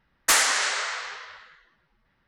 stairway to ir1NR
Recorded with cap gun and DS-40. Most have at least 2 versions, one with noise reduction in Cool Edit and one without. Some are edited and processed for flavor as well. Most need the bass rolled off in the lower frequencies if you are using SIR.
response, ir, impulse, convolution, reverb